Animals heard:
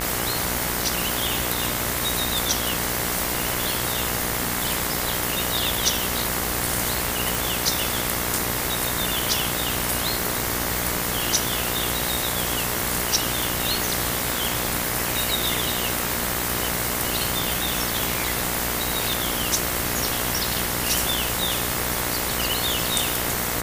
Green-winged Pytilia, Red-backed Scrub-Robin